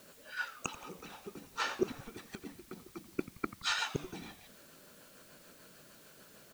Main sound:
cough